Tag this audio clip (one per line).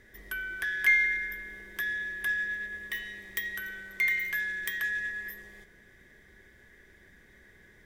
antique
lo-fi
music-box
silent-night
wind-up